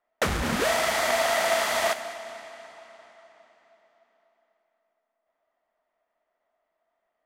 Dubstep Growl like Skrillex !
Genre: Dubstep Bass
Made with NI Massive